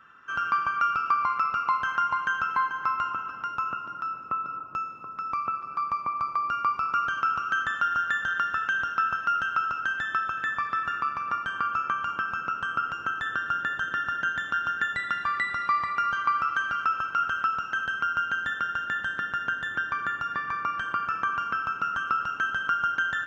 Keys Piano Echo 102bpm